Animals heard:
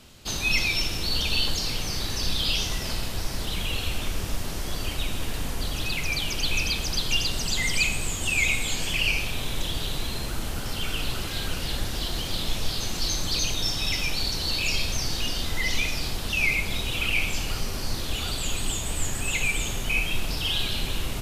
American Robin, Black-and-white Warbler, Indigo Bunting, Ovenbird, Red-eyed Vireo